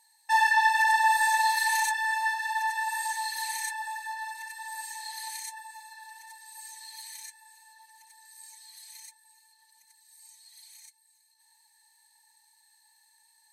A very dark and brooding multi-sampled synth pad. Evolving and spacey. Each file is named with the root note you should use in a sampler.
synth, multisample, granular, multi-sample, ambient, dark